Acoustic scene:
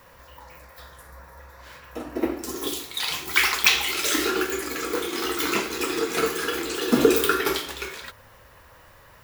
restroom